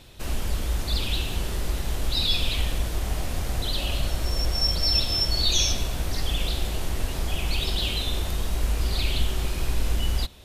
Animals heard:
Black-throated Green Warbler, Blue-headed Vireo, Eastern Wood pewee, Red-eyed Vireo